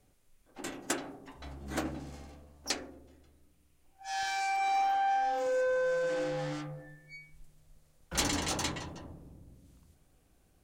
Large metal sheet and ornamental metalwork gate to village cemetery opened and shut, creaking on it's hinges. Recorded around midnight to avoid bird and insect calls - despite this precaution there were birds calling in the distance. On arrival I saw there was a house adjacent to cemetery. Fearful of waking the non-dead I didnt hang around for more than two bad takes. I've added this not so impressive recording to give a taste of what I hope to record of this wonderfully vocal gate in the future.